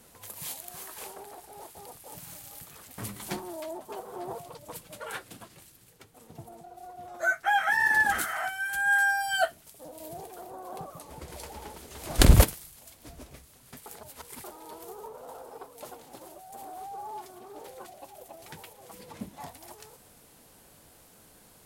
Chickens in the coop, morning
Entering a chicken coop at 6:30 in the morning. The chickens are just waking up and getting ready to be let outside. They cluck and coo and flutter around. A cockerel crows. The recording begins with the sound of the door opening and footsteps in the straw.